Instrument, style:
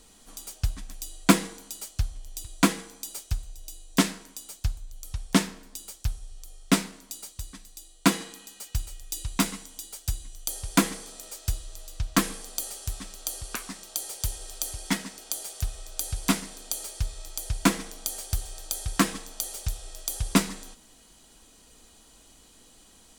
drum kit, rock